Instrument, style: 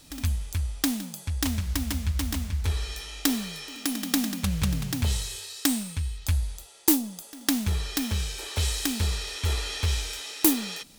drum kit, rock